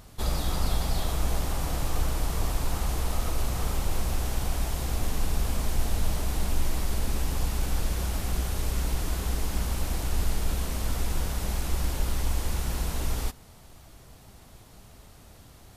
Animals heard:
Ovenbird